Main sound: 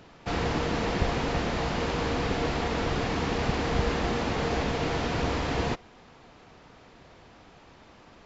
fan